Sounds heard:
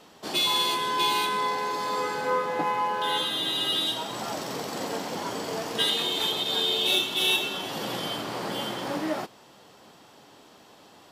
chatter, traffic noise and roadway noise, vehicle horn and car horn and honking, engine, car, motor vehicle (road), vehicle, alarm, human group actions